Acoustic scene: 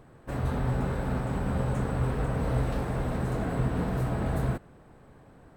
elevator